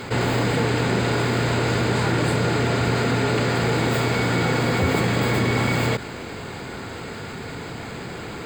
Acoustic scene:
subway